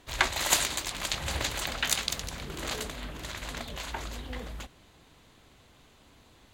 2013-04-14-binaural-test-2
Binaural recording (rustling with curtain made of wooden beads) with OKM mics.